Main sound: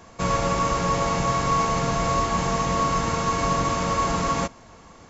valve